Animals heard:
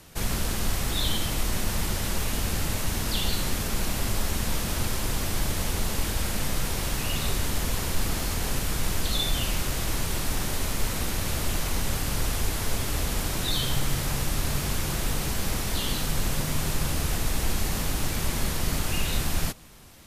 Blue-headed Vireo